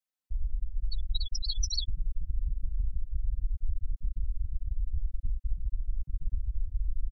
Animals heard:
American Crow, Ovenbird, Unknown